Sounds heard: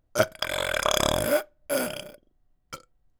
burping and eructation